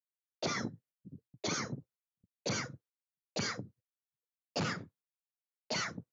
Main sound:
cough